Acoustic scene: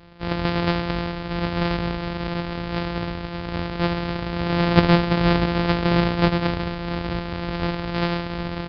restaurant